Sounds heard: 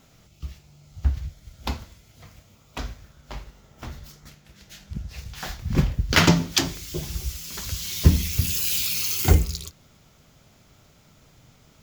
door open close, footsteps, running water